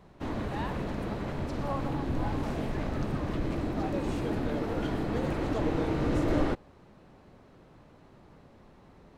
Katuhäly, kaupunki / Street in the city in the center of Helsinki in the 2000s, people, footsteps, talking, trams, a few cars
Helsinki, Aleksanterinkatu 2000-luvulla, rauhallinen. Jalankulkijoita, monikielistä puheensorinaa, askeleita. Epämääräistä kolinaa paikoin kauempaa. Pari autoa ohi, loppupuolella raitiovaunuja.
Äänitetty / Rec: Zoom H2, internal mic
Paikka/Place: Suomi / Finland / Helsinki
Aika/Date: 30.07.2008
Finnish-Broadcasting-Company, Tehosteet, Kaupunki, Yle, City, Finland, Suomi, Yleisradio